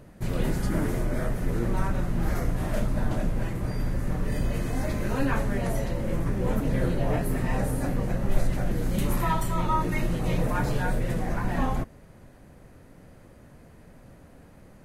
20110315 122246 Majoria's Commerce Restaurant
A recording from Majoria's Commerce Restaurant in New Orleans, LA, 03/15/2011. Record was made from the table closest to the door. Customers can be heard entering and leaving the restaurant. Orders are taken, prepared, and called out over a loud background of conversation. An old-fashioned cash register is used to ring up orders and change (coins) are exchanged. A horse-drawn carriage and a large diesel vehicle are both heard passing while the door is held open.
money, people, restaurant